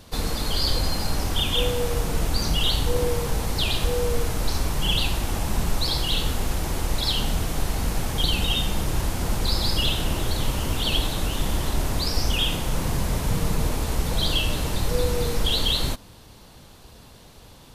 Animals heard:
Mourning Dove, Ovenbird, Purple Finch, Red-eyed Vireo, Yellow-rumped Warbler